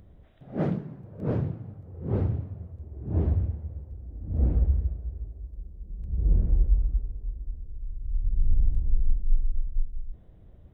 Spinning down
Spinning getting slowed down
slow-down, slow-mo, slowmo, woosh, spin